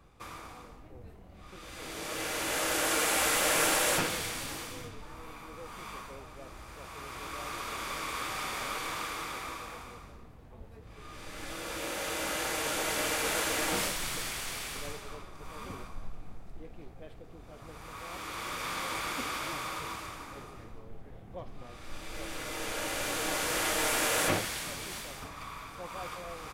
waves people talking portuguese
Recorded in Foz, Porto. It feels like people talking in the stomach of a whale.
ambient, conversation, people, waves